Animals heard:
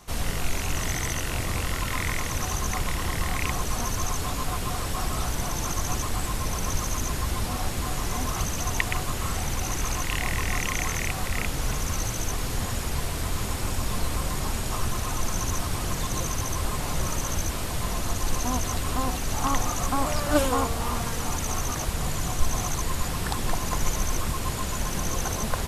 Egyptian Goose, Garganey